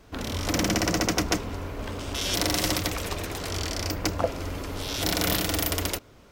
GHOST SHIP AMBIENCE
GHOST SHIP ATMOSPHERE
Deck of a ship on the high seas with ghostly sounds and rustling cables.
AMBIENTE DE BARCO FANTASMA
Cubierta de un barco en alta mar con sonidos fantasmales y crujidos de cables.
boat, creepy, ghost, nightmare, phantom, pirate, Ship, sinister, spectre, terrifying